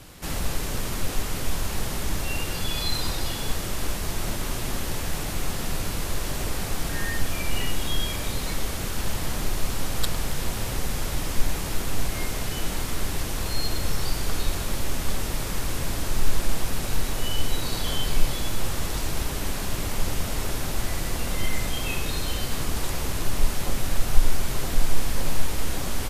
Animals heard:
Hermit Thrush